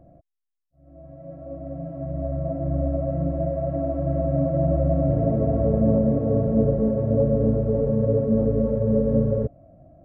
Depressive atmosphere
A short song that I made using Cubase and some plugins.
atmosphere, Depressive, melody